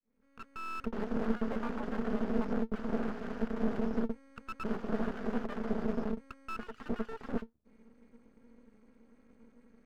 Bend Deluxe
A series of glitches from a circuit bent toy guitar, recorded shortly before the circuit blew.
Circuit-Bending, Circuit-Bent, Glitch, Malfunction